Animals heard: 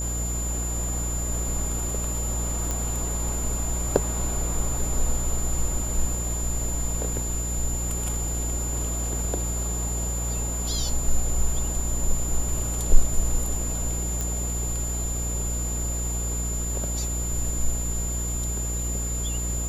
Hawaii Amakihi